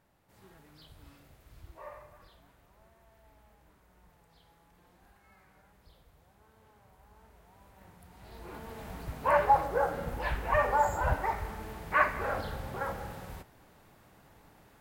2015 Vanzone ChurchBells and Garden Ambience Dogs Barking
Vanzone, atmosphere, bark, bells, church, dog, field, field-recording, italy, mountains, recording, ringing, village